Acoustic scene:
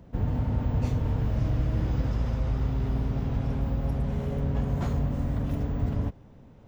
bus